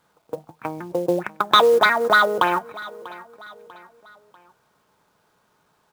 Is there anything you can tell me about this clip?
GTCC WH 08
fm, bpm100, wah, samples, guitar